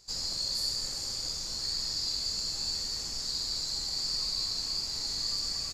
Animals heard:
Amazonian Pygmy-Owl, Little Tinamou